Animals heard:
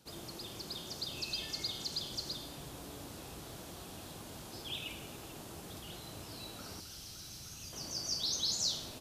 American Crow, Black-throated Blue Warbler, Chestnut-sided Warbler, Ovenbird, Red-eyed Vireo, Wood Thrush